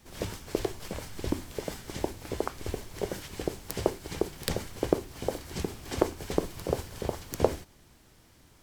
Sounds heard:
run